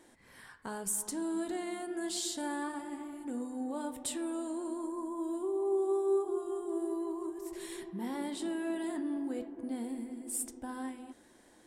woman singing "I've stood in the shadow of truth"
Woman singing "I've stood in the shadow of truth, measured and witnessed by man".
Recorded using Ardour with the UA4FX interface and the the t.bone sct 2000 mic.
You are welcome to use them in any project (music, video, art, etc.).
Original file where clip was used:
female-vocal, woman-singing, science, singing